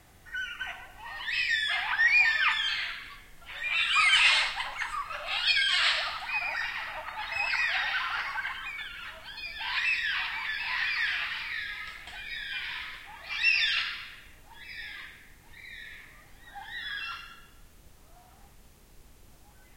Yellow-tailed Black Cockatoos in trees near Florentine River, Tasmania, one ripping bark off tree, then flock flies off; March fly. Recorded 7.32PM, 4 Feb 2016 with internal mics of Marantz PMD661.
birdsong, Tasmania, black-cockatoo